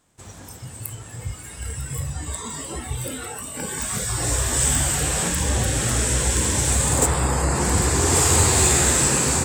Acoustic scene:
street